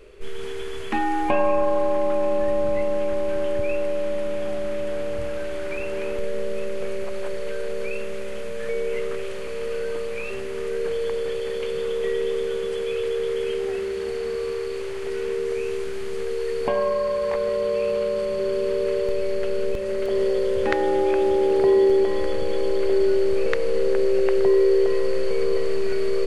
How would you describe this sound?
temple bells
wind chimes in the rain with birds or other nature sounds in the background in Hawaii
bells, birds, chimes, gong, Hawaii, meditation, ringing, wind